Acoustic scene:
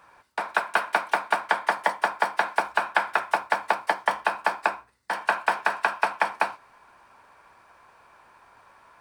kitchen